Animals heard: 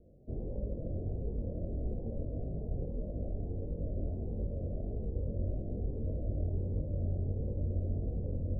Black-capped Chickadee, Northern Cardinal